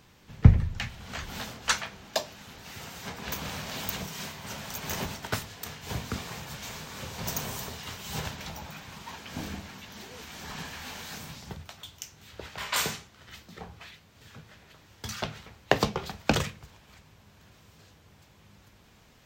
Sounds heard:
door open close, footsteps, keychain, light switch